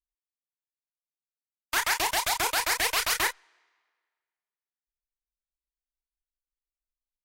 Simple Dubstep Plucks
Good for chopping and shit :3 I would love it if you gave me credit and show me how you used it, but it's not needed. Showing me that you used it lets me know that my sounds are worth downloading!
150, synth, 150-bpm, simple-pluck-synth, Dubstep, wobble